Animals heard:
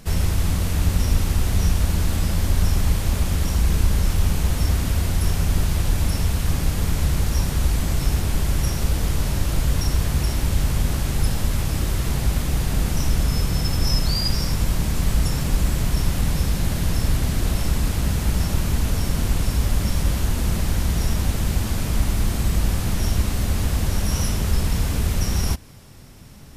Black-throated Green Warbler, Blackburnian Warbler, Red Squirrel